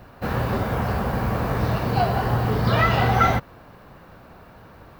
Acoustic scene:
residential area